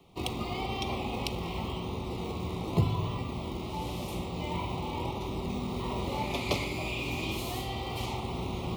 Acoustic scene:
restaurant